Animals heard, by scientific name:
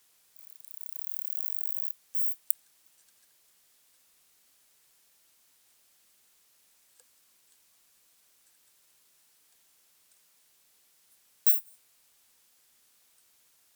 Isophya speciosa